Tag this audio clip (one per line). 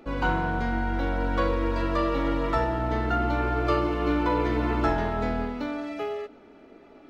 concerto
russian